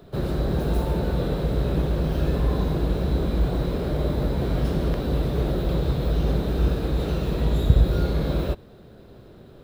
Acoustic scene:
subway station